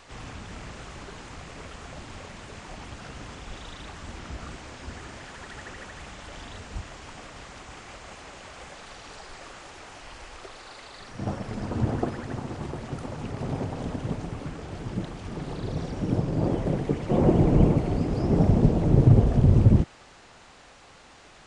Rain Sound and Rainforest
the sound of a forest after rain / drops falling on ferns rear
a, after, ambience, ambient, AudioShare, dripping, drops, falling, ferns, field-recording, forest, nature, rain, raindrops, Rainforest, rear, sound, thunder, water